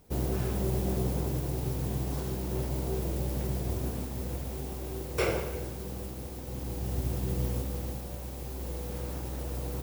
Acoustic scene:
elevator